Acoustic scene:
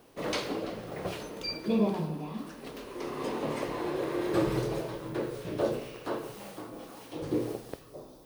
elevator